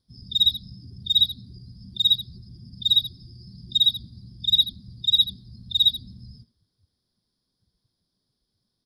The beautiful, simple call of the field cricket is one of my favorite insect sounds. In late summer though the huge choruses of katydids and cicadas often drown out the simple beauty of this love song. Later, as the season progresses into Fall and the temps dip to where the cicadas and katydids no longer sing, these simple, beautiful Field Cricket calls still last up to the time that the days just can't stay warm any longer. I like to see how late into the season I can hear these guys---something just hauntingly mesmerizing hearing this sound and no other on a mild Autumn day, after a cold night..
I was fortunate enough to capture this recording on September 4th 2013 in my backyard. Recording made around 4:30 in the morning with my H4N recorder using its internal built-in microphones.